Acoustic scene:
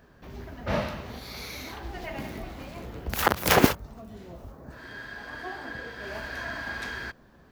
crowded indoor